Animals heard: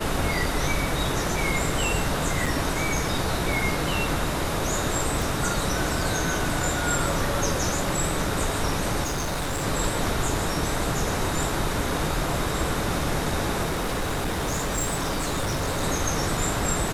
Steely-vented Hummingbird, Yellow-backed Oriole